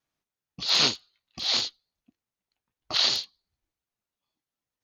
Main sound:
sniff